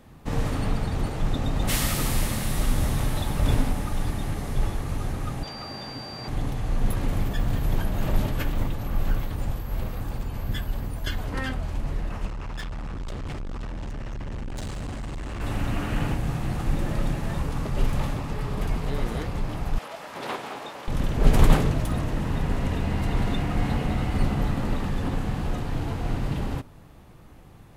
Dans un bus au Mexique
In a car in Mexico